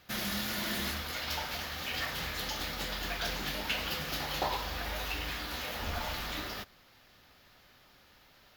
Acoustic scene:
restroom